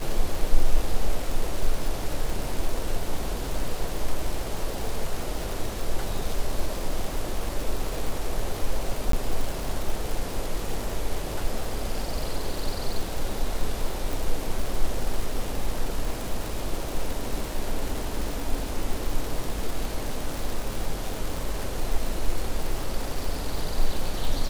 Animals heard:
Ovenbird, Pine Warbler